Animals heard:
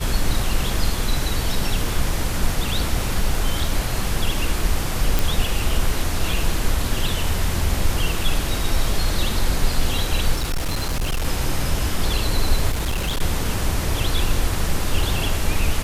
Red-eyed Vireo, Winter Wren